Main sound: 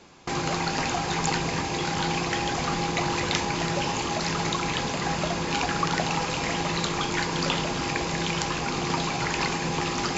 pump